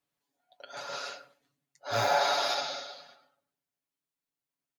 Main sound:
sigh